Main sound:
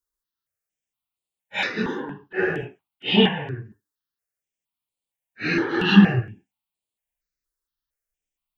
throat clearing